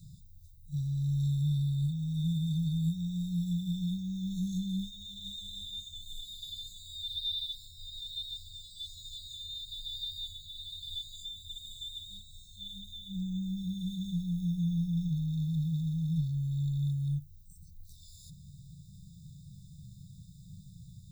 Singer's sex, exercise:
male, scales